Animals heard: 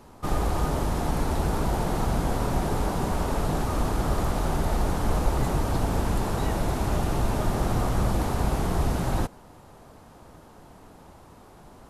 Blue Jay, Canada Goose